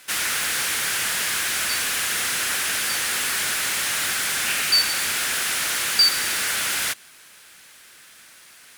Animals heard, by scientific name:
Barbitistes serricauda